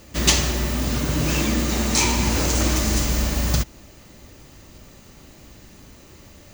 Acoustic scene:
elevator